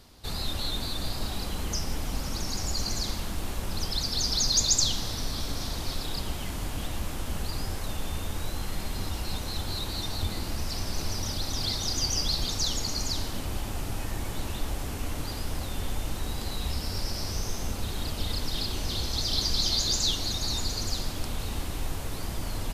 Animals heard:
Black-throated Blue Warbler, Chestnut-sided Warbler, Eastern Wood pewee, Mourning Warbler